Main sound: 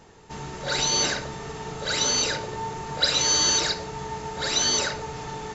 slide rail